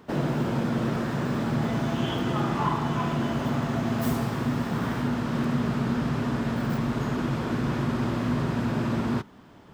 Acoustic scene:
subway station